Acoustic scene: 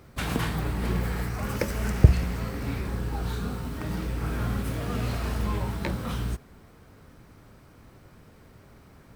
cafe